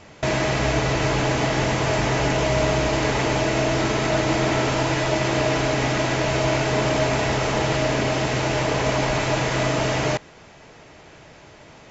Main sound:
fan